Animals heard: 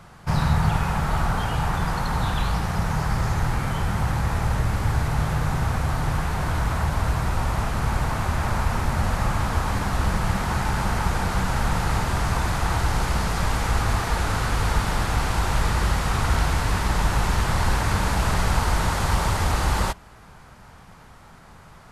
Gray Catbird